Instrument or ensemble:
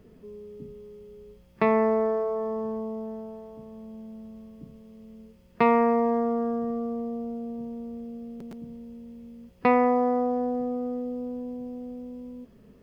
electric guitar